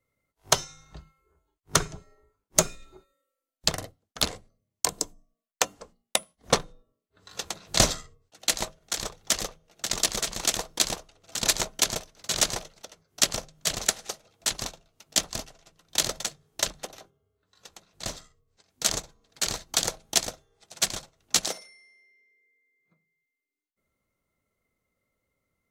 A full range of sounds produced by an old German Mercedes typewriter.
mercedes, click, ding, type, vintage, mechanical, keyboard, typewriter, clunk, typing